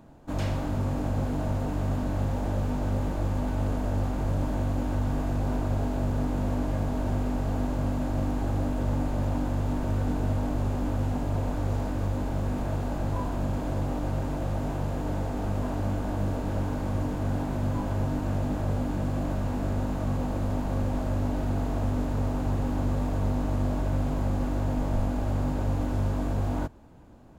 Thailand room tone large bathroom or morgue very live with low pusling freezer compressor hum through wall
Thailand room tone small live room with resonant throaty bassy traffic passing by through open windows
live, field-recording, Thailand, morgue, large, hum, bathroom, roomtone